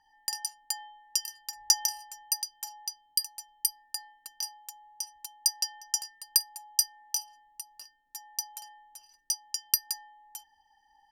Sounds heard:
chink and clink, glass